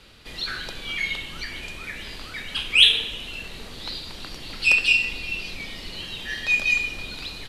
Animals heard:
Hawaii Amakihi, Iiwi, Northern Cardinal